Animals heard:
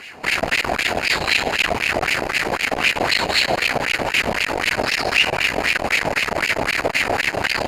Eastern Wood pewee, Red-eyed Vireo